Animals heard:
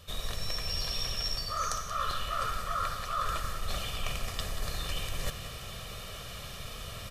American Crow, Black-throated Green Warbler, Eastern Wood pewee, Red-eyed Vireo